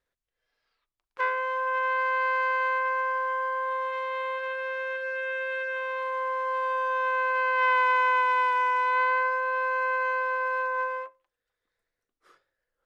Trumpet - C5 - bad-pitch
Part of the Good-sounds dataset of monophonic instrumental sounds.
instrument::trumpet
note::C
octave::5
midi note::60
good-sounds-id::2886
Intentionally played as an example of bad-pitch